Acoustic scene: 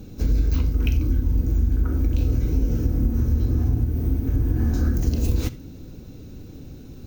elevator